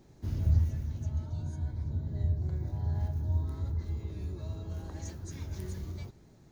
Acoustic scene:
car